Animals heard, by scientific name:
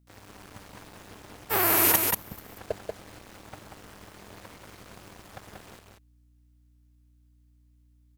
Poecilimon sanctipauli